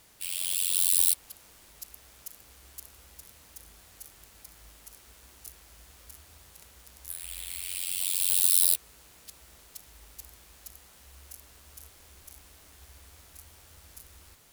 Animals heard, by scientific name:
Stenobothrus nigromaculatus